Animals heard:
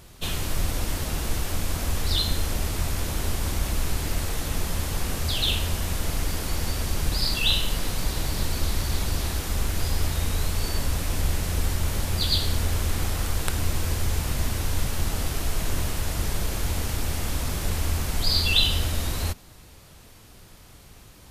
Eastern Wood pewee, Ovenbird, Red-eyed Vireo, Yellow-rumped Warbler